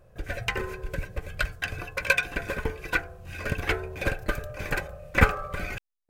Fingers on Tire Spokes
Fingers gently touching spokes of spinning bike tire
bicycle, bike, fingers, spinning, spinning-tire, spokes, tire